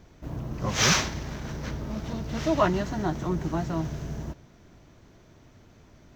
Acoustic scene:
car